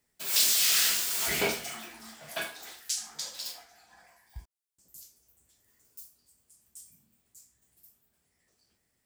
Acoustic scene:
restroom